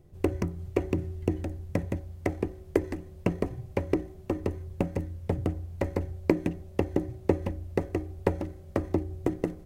Pounding Tire
Hand hitting top of bike tire--like a horse running
hand, bike, whirr